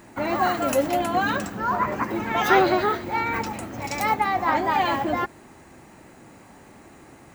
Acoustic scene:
residential area